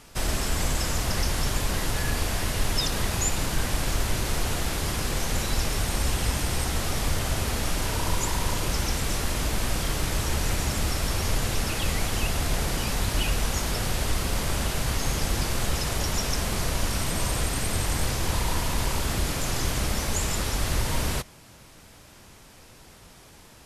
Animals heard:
Rufous-capped Warbler, unidentified bird